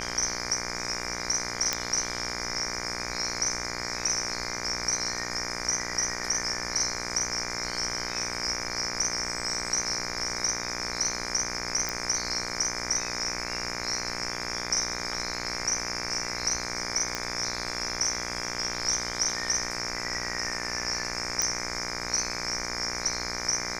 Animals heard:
Black-faced Antthrush, Chestnut-winged Foliage-gleaner, Dusky-capped Greenlet, Dusky-throated Antshrike, Hauxwell's Thrush, Red-bellied Macaw